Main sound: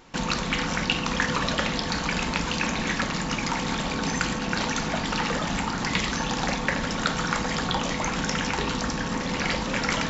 pump